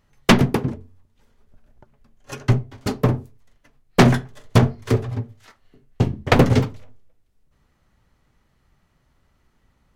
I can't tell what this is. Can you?
a recording of a moving table, though it doesn't really sound like it
dropping, house, london, moving, scraping, table